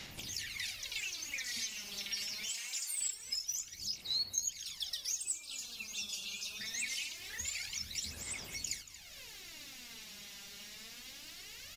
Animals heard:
Amethyst Sunbird, White-browed Sparrow-Weaver